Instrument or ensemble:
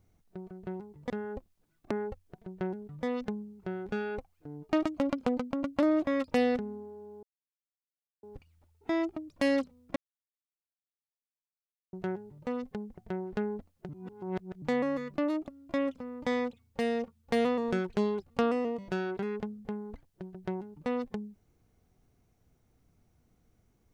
acoustic guitar